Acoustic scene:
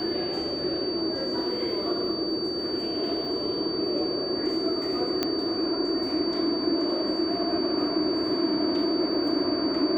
subway station